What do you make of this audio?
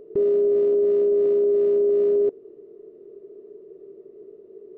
Beep Long
Monotron-Duo sounds recorded dry, directly into my laptop soundcard.
Long beep.
bleep, beep, tone, electronic, monotron-duo, korg